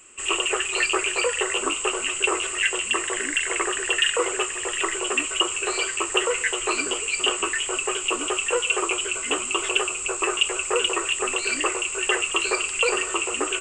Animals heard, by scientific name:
Boana bischoffi, Boana faber, Dendropsophus minutus, Leptodactylus latrans, Sphaenorhynchus surdus